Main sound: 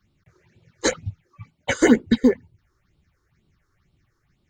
cough